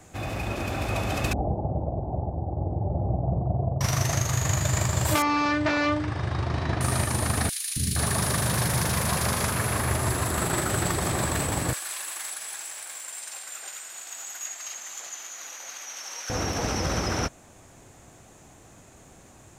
Type 20s leaving Train at Crewe
Gorgeous sound of two vintage British diesel locos pulling a 13 carriage train. Recorded using the built in mics on a Cannon Powershot G15 then processed to try and remove as much wind noise using iZotope Ozone in M/S mode, (Much of the wind noise was in the side channel).